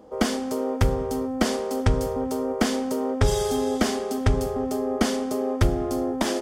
Loop CoolDude 03
A music loop to be used in storydriven and reflective games with puzzle and philosophical elements.
videogame, music, videogames, indiedev, loop, Puzzle, indiegamedev, video-game, games, gaming, Thoughtful, music-loop, game, gamedeveloping, Philosophical, gamedev, sfx